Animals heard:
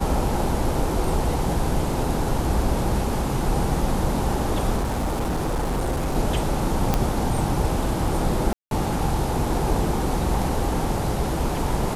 Common Grackle, unidentified bird